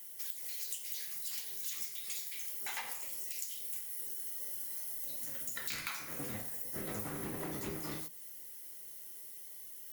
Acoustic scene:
restroom